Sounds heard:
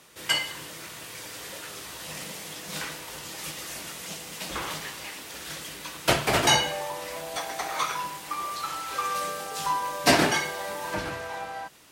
cutlery dishes, phone ringing, running water, vacuum cleaner